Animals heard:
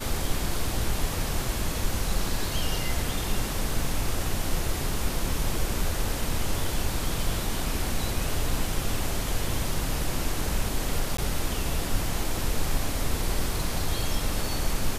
Common Yellowthroat, Hermit Thrush